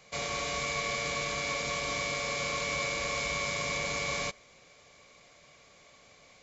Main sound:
pump